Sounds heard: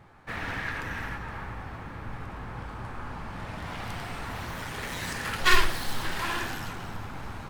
mechanisms, bicycle, vehicle